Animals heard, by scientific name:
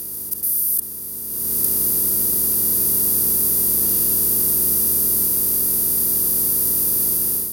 Poecilimon sanctipauli